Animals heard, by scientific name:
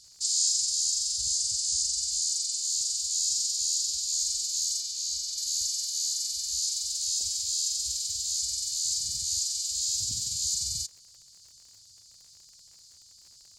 Hadoa duryi